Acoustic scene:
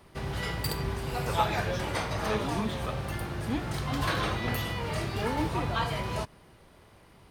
restaurant